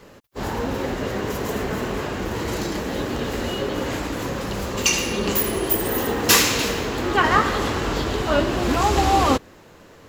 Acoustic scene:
crowded indoor